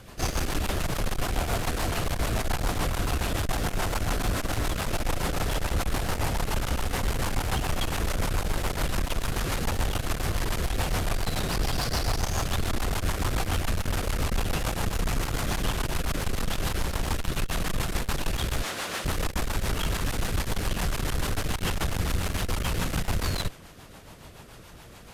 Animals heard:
Black-throated Blue Warbler, Red-eyed Vireo